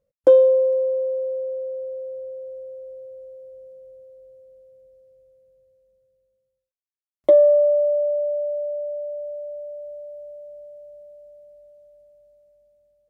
Steel tongue drum 9 samples